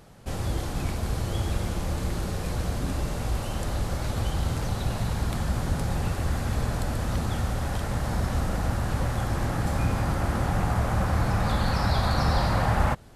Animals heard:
Common Yellowthroat, Gray Catbird